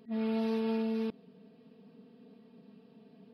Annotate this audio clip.
It's loopable as well.